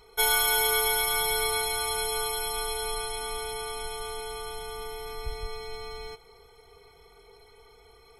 old clock bell ringing
bell, clock, clocks, grandfather-clock, pendulum, tac, tic, time, wall-clock